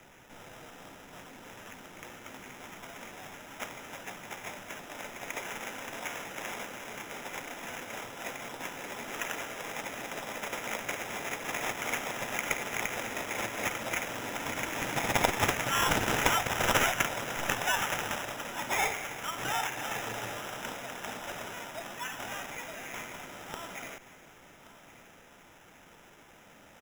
JBF Buggy Race 1 (with crowd)
A buggy approaches and departs with a small encouraging crowd.